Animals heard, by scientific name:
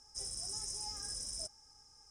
Tettigonia viridissima